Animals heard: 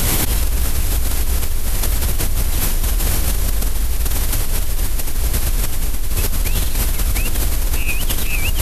Chinese Hwamei